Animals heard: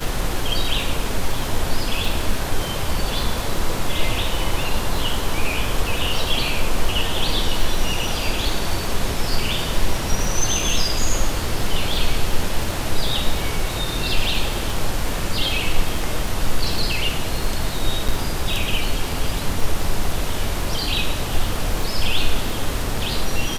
Black-capped Chickadee, Black-throated Green Warbler, Hermit Thrush, Red-eyed Vireo, Scarlet Tanager